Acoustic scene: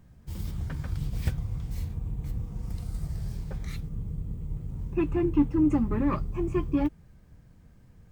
car